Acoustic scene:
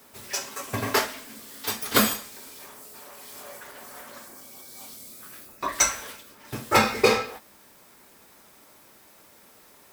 kitchen